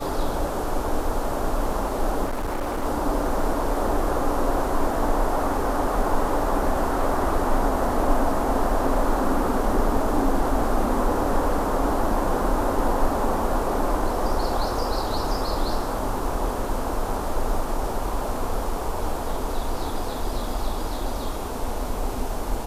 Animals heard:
Common Yellowthroat, Ovenbird